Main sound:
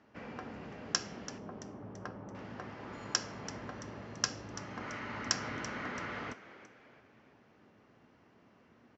valve